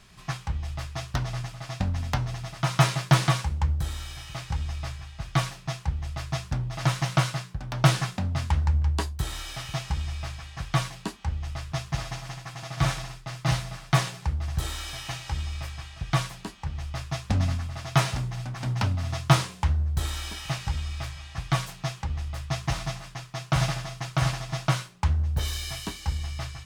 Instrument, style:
drum kit, latin